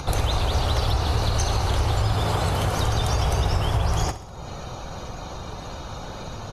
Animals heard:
American Goldfinch, Downy Woodpecker